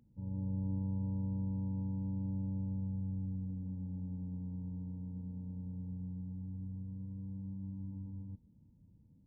drone made from a recorded acoustic guitar. two octaves lower.
approximately 90 BPM (or 120/180 BPM)...
simple pattern but now its more dark and sinister...
manipulation, guitar